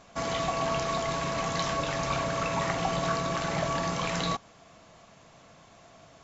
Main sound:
pump